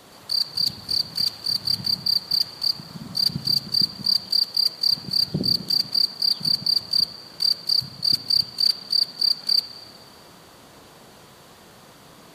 a single cricket, low wind noises, recorded with iPhone 6 in mono
ambient, field